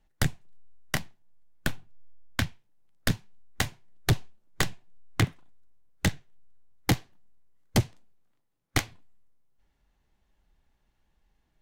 Melon beating
This is the sound of me repeatedly beating a nearly-ripe honeydew melon with a light wooden bat about as hard as I could. It works great for punches, especially with a little reverb and crunch added.
Foley used as sound effects for my audio drama, The Saga of the European King.
Recorded at Spiral Wave Radio with a a forgotten microphone in a padded studio space.
drum, melon, punch